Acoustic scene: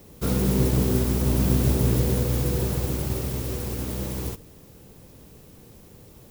elevator